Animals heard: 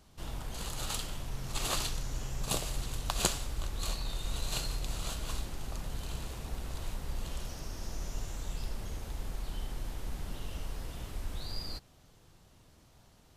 Eastern Wood pewee, Northern Parula, Red-eyed Vireo